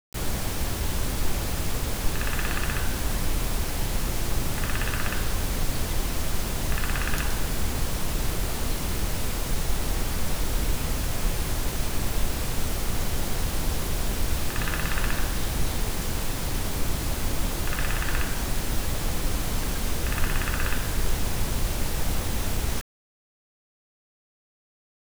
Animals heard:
Downy Woodpecker